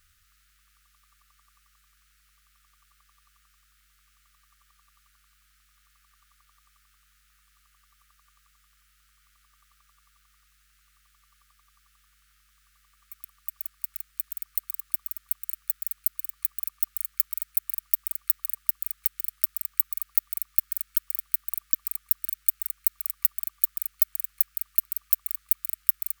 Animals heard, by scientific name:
Barbitistes kaltenbachi